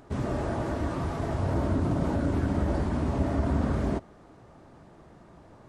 An airplane heading for Schiphol Airport Amsterdam
field-recording, airplane, noise, traffic